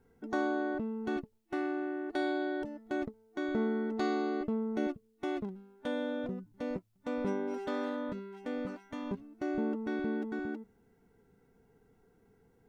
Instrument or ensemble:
acoustic guitar